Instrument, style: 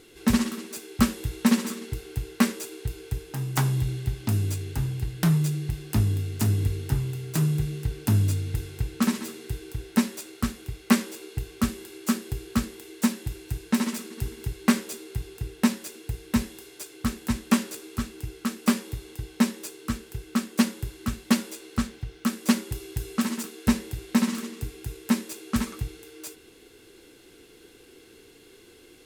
drum kit, latin